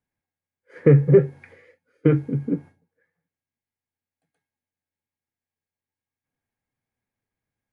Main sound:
laughter